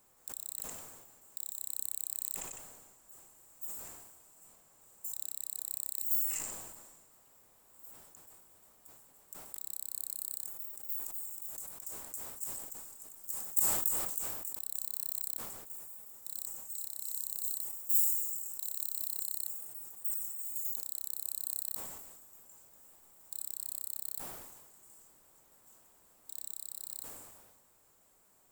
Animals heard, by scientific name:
Nemobius sylvestris